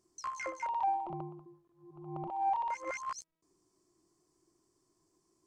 A small notification sound I made for use with my cell phone. Recorded on Audacity using a Korg Electribe.
phone, simple